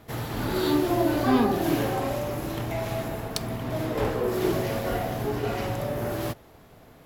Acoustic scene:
cafe